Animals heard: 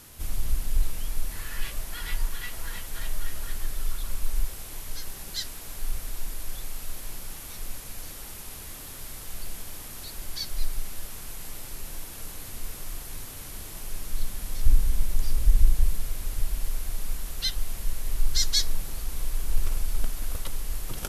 Erckel's Francolin, Hawaii Amakihi